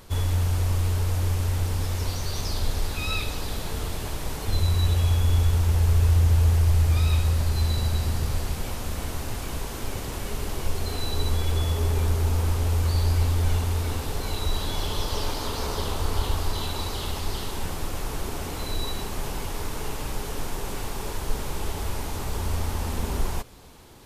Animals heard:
Black-capped Chickadee, Blue Jay, Chestnut-sided Warbler, Eastern Wood pewee, Mourning Warbler, Ovenbird